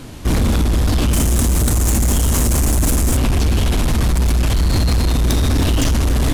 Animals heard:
Black-capped Chickadee, Red-eyed Vireo